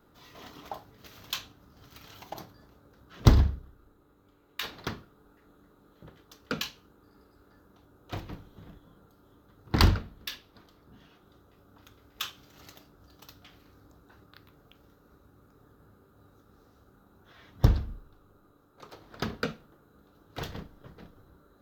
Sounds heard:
light switch, window open close